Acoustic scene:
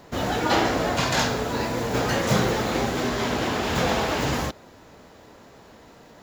crowded indoor